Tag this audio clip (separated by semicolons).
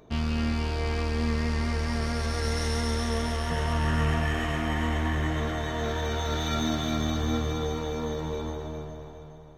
ambience; ambient; atmosphere; cue; digital; electronic; evolving; reverb; sound-design; stereo; synth; synthesizer